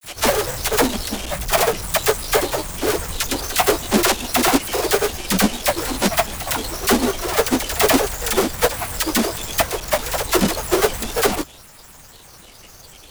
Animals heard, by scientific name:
Boana faber